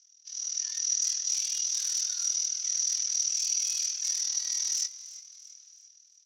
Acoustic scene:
crowded indoor